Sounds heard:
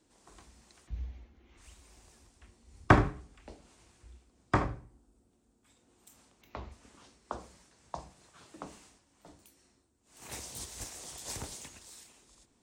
footsteps, wardrobe drawer open close